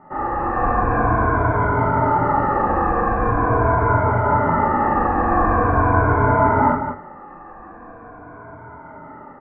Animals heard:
Common Yellowthroat